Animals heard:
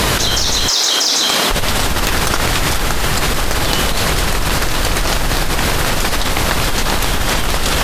Ovenbird